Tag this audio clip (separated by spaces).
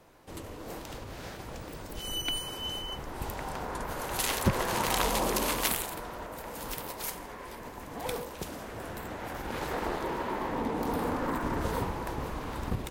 belgium cityrings ghent sonicpostcards wispelberg